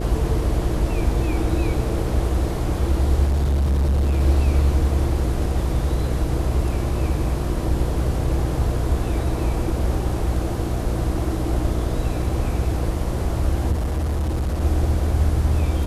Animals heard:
Tufted Titmouse